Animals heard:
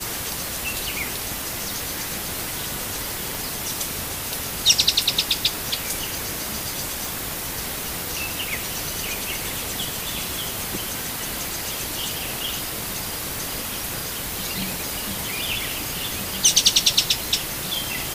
Speckled Mousebird